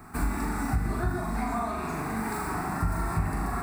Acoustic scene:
subway station